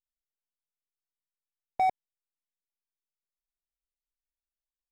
Battlezone Radar Noise
A remake of the radar noise from the old arcade game 'Battlezone'
battle, battlezone, beep, boop, ping, radar, red-tape, tank, zone